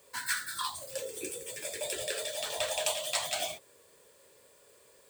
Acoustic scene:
restroom